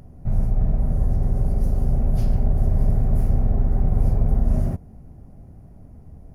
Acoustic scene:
bus